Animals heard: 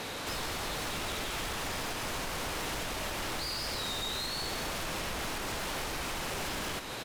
Eastern Wood pewee, Mourning Warbler